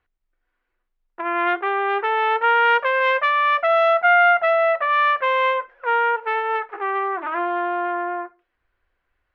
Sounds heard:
trumpet, brass instrument, musical instrument, music